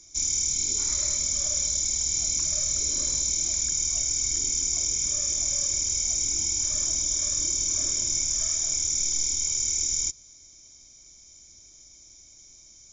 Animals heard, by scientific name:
Boana albopunctata, Physalaemus cuvieri